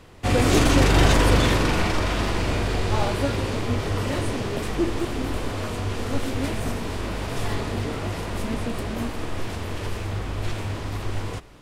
walk thru shop
Walk thru supermarket. Different hum of refrigerators and other noises. Russian speech.
See also in the pack.
Recorded: 08-03-2013.
ambience, ambient, atmo, background-sound, cold-machine, hum, market, marketplace, shopping, soundscape